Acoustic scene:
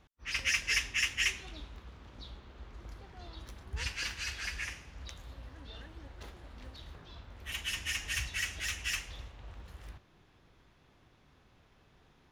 residential area